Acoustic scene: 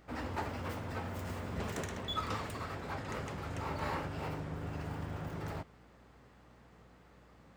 bus